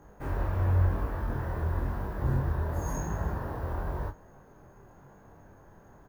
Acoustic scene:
elevator